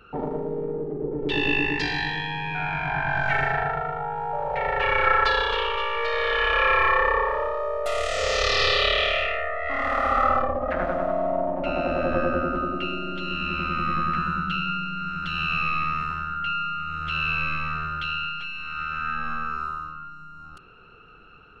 MOV. efecte rebot